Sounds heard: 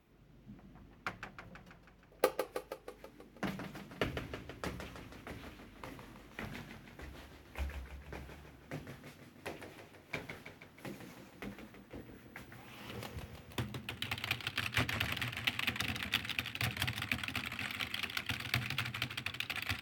door open close, footsteps, keyboard typing, light switch